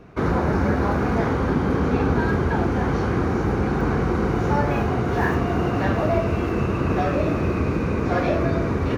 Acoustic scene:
subway